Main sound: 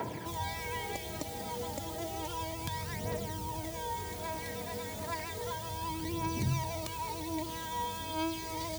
mosquito